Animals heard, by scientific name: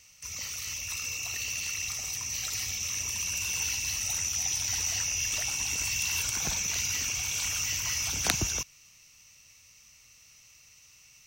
Pterophylla camellifolia